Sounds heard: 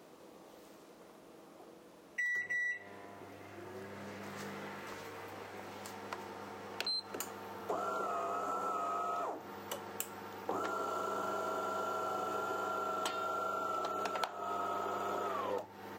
coffee machine, microwave